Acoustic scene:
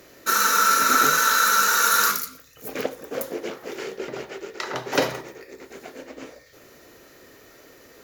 restroom